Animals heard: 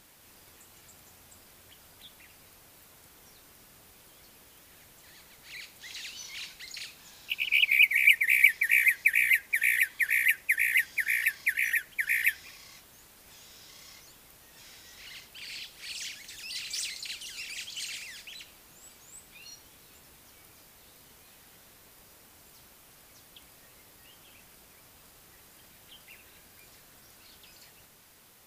Brown-crowned Tchagra, Gray-backed Camaroptera, Ring-necked Dove, White-browed Sparrow-Weaver